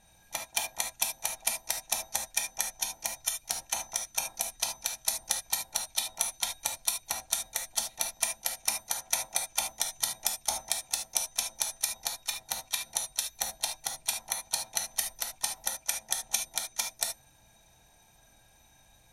20180403 Kitchen timer
clockwork, clock, kitchen, tension, mechanical, timer, ticks, tic, tac, ticking, tick-tock, time, onesoundperday2018